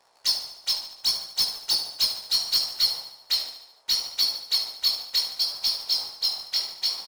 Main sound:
bird chirp